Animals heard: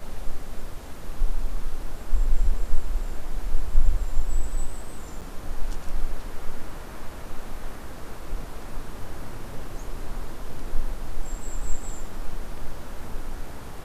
Golden-crowned Kinglet